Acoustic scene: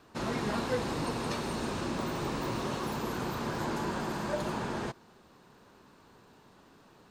street